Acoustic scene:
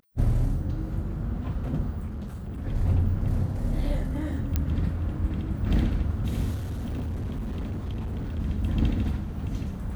bus